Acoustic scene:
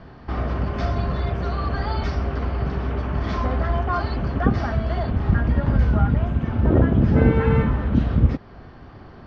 street